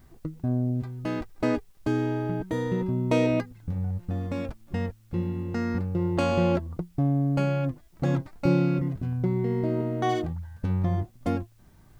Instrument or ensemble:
acoustic guitar